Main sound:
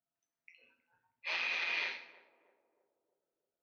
sniff